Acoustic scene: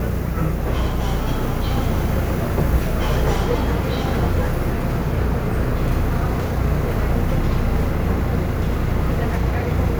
subway